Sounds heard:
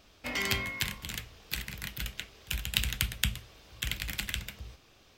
keyboard typing, phone ringing